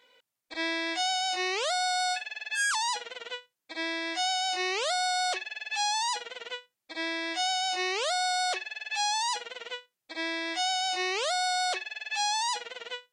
Violin MIDI passage
Small violin passage recorded from Guitar Pro
violin, Guitarpro, MIDI, pitched, high